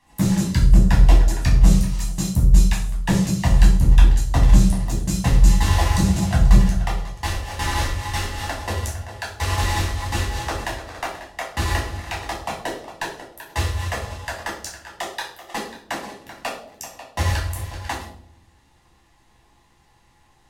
Ambient / Experimental / Chillwave Drum Loop Created with Ableton Live 10
83 BPM
Key of Bm
April 2020
beat, breakbeat, digital, drum, drum-loop, drums, electronic, evolving, glitch, groove, lofi, multisample, noise, percussion, percussive, rhythm, static